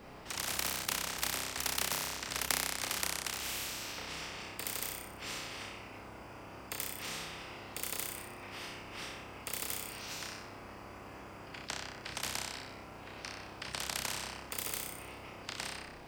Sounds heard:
keyboard typing